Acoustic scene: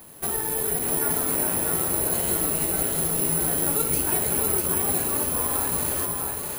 crowded indoor